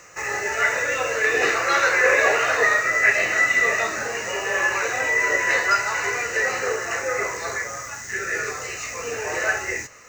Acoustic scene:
restaurant